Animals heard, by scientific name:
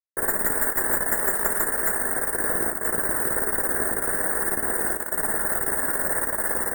Decticus albifrons